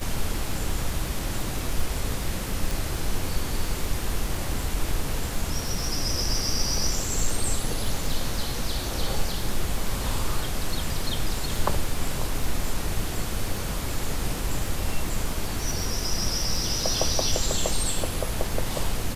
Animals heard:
Blackburnian Warbler, Ovenbird, Yellow-bellied Sapsucker